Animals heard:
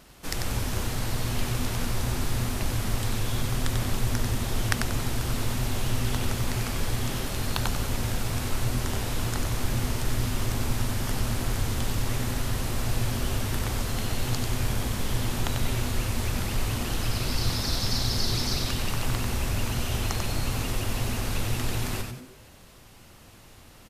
Black-throated Green Warbler, Great Crested Flycatcher, Ovenbird